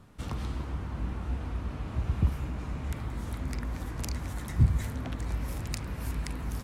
dog licking a person
lick, dog, pet, animal